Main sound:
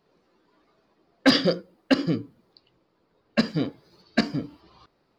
cough